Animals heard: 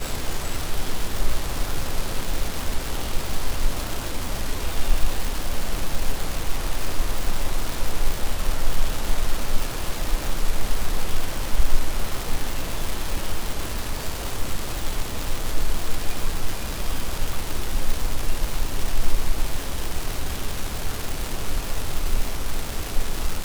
Blackburnian Warbler